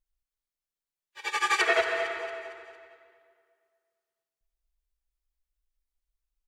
stk sound design,string with tremolo vst,reverb vst
ambient, deep, noise